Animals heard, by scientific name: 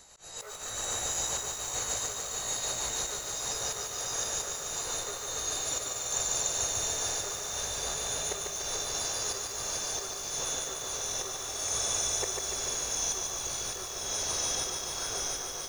Boana faber